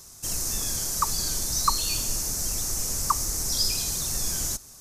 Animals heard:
Blue Jay, Eastern Wood pewee, Red-eyed Vireo, Unknown Mammal